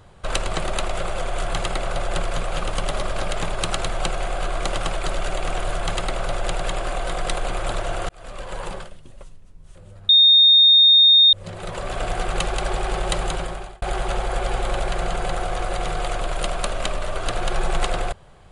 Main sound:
sewing machine